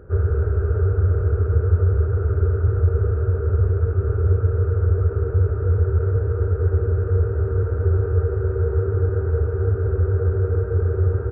ps Noisepad
Noise made in Paulstretch from who knows what. At the very end, slight tones emerge.
deep, drone, hum, noise, Paulstretch, warm